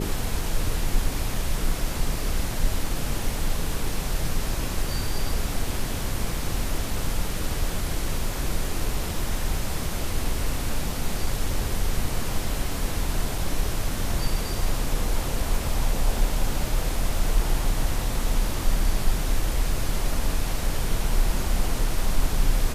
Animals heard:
Black-throated Green Warbler